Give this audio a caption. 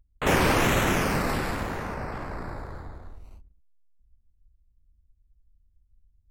SFX Explosion 16
retro video-game 8-bit explosion
8-bit, explosion, retro